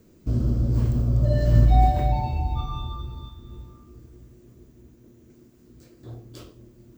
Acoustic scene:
elevator